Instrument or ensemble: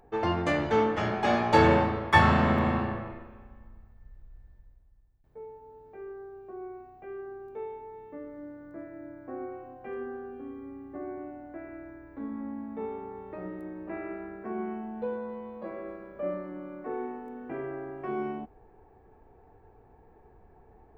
solo piano